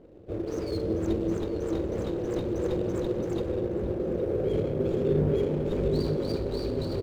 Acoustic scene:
park